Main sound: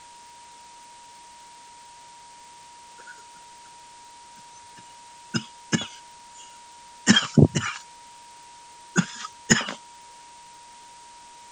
cough